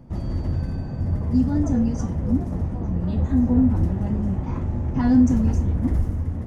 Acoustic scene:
bus